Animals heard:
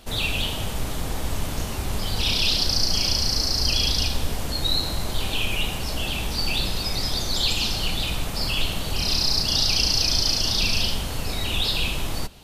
Chimney Swift, Chipping Sparrow, Red-eyed Vireo